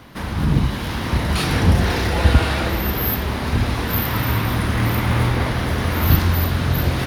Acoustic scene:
residential area